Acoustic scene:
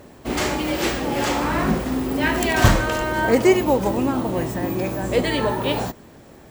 cafe